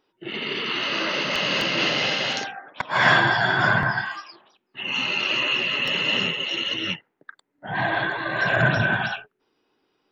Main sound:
sigh